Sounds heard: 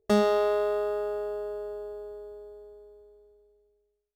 acoustic guitar, guitar, plucked string instrument, musical instrument, music